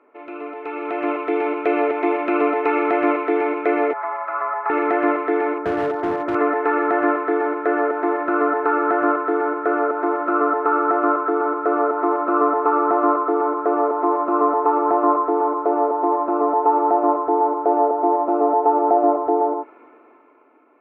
Georc DuBoe - Rise N' Shine pad track 2
Some basic synth with filter and effect
Acid, Psychedelic, Experimental, Mental, TB-03
loop, trance, electronic, acid